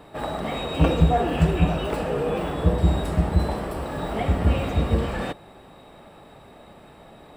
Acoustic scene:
subway station